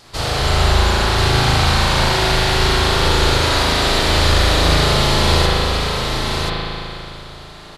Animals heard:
Black-capped Chickadee